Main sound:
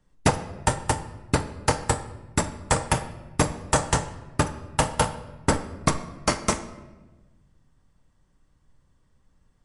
hammer